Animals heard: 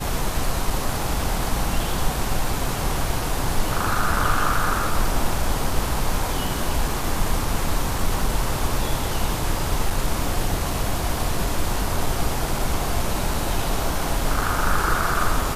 Hairy Woodpecker